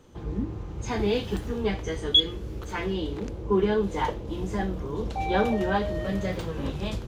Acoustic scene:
bus